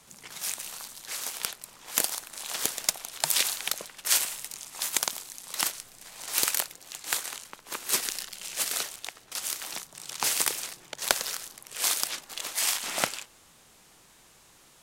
Footsteps on Dry Leaves, Grass, and Tarmac (Cornwall, UK)
This a spare recording from a short film I was making. It's a stereos track but all sounds are recorded to the left channel. This was recorded on a ZOOM H4N and a Sennheiser ME67. This sound is me walking on several surfaces near a stream in Cornwall, UK. I walk in a woodland first, then on a road, then by a stream.
footstep, footsteps, leaves, river, walking